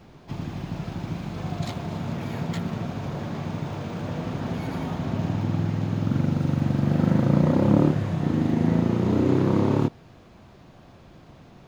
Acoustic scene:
street